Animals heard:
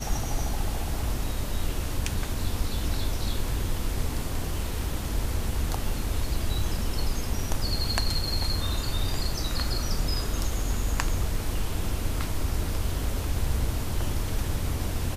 Ovenbird, Pileated Woodpecker, Winter Wren